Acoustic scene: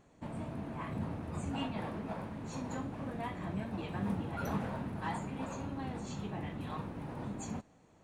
bus